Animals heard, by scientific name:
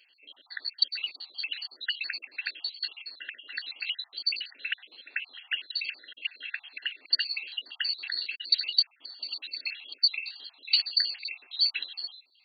Dendropsophus nanus, Leptodactylus podicipinus